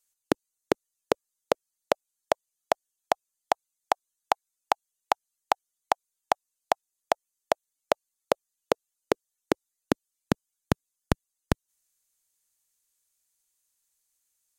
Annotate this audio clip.
chuck-scintilla
chuck, spark, glitch